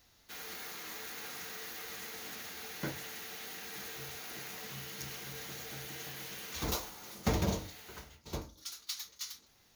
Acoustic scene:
kitchen